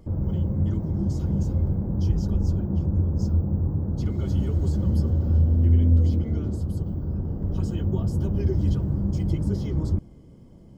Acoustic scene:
car